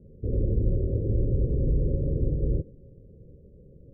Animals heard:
Veery